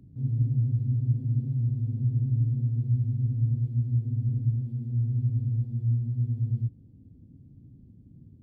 AMB Space Ship Engine INT
Space ship engine, Interior